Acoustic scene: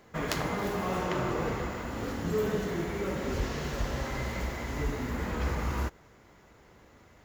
subway station